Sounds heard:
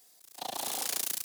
insect, wild animals, animal